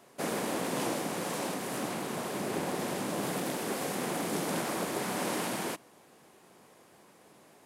Atlantic Ocean At Acadia
A gentle August day on the rocky coast of Maine.
coast, ocean, waves